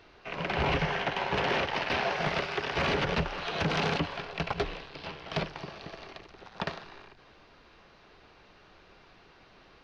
Ice 3 - Slow
Derived From a Wildtrack whilst recording some ambiences